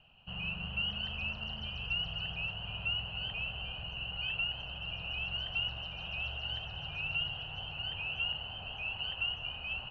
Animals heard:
Swamp Sparrow